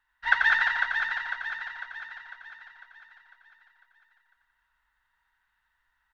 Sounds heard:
bird vocalization and bird call and bird song, bird, wild animals, animal